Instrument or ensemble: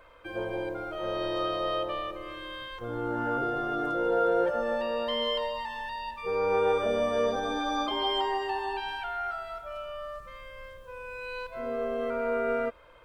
wind octet